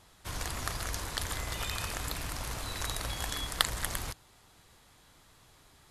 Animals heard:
Black-capped Chickadee, Nashville Warbler, Wood Thrush